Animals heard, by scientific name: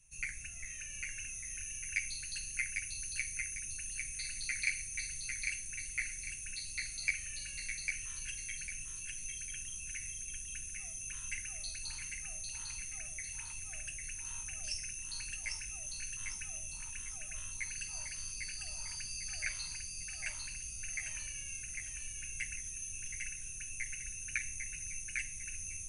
Dendropsophus minutus, Dendropsophus nanus, Elachistocleis matogrosso, Leptodactylus podicipinus, Physalaemus albonotatus, Physalaemus cuvieri, Pithecopus azureus, Scinax fuscovarius